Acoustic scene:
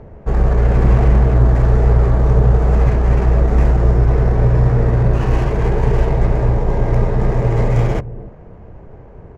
elevator